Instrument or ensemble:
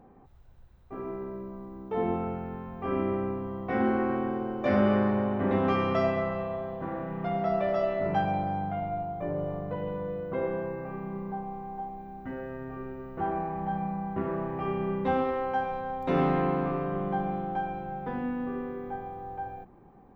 solo piano